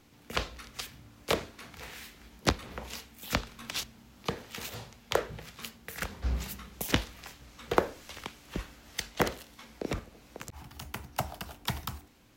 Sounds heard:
footsteps, keyboard typing